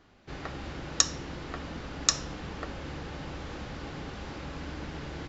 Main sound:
valve